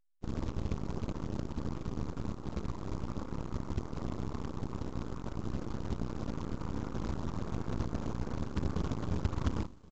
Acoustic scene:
street